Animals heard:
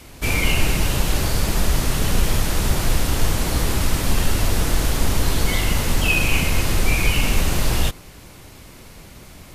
American Robin, Blue-headed Vireo